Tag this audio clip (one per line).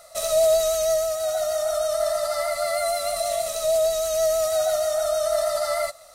cat
granular
timestretch